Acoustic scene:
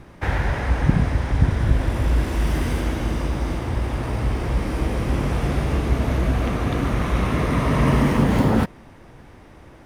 street